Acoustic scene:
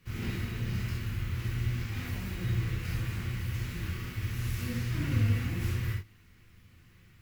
subway station